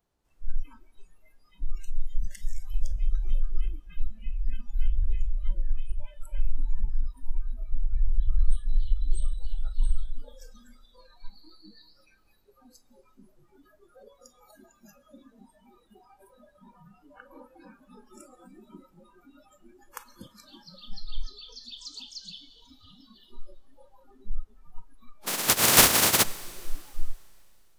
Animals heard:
Black-throated Blue Warbler, Ovenbird, Red-breasted Nuthatch